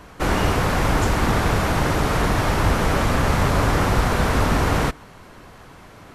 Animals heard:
Roadside Hawk